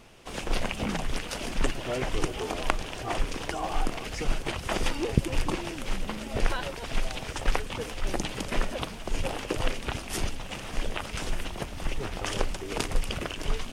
Recorded onto a minidisc at a protest to save Anvil hill in Australia from more mining endevours. Group of 5 walking to make a human sign that says "save Anvil Hill." Features some talking.